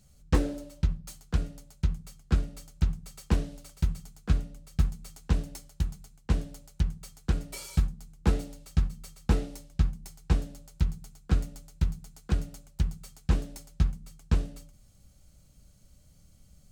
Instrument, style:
drum kit, dance